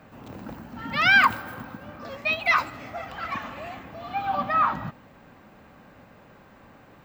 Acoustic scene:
residential area